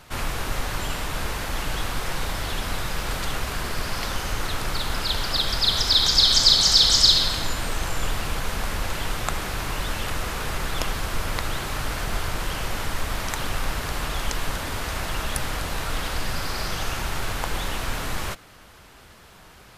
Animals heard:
Black-throated Blue Warbler, Blackburnian Warbler, Ovenbird, Red-eyed Vireo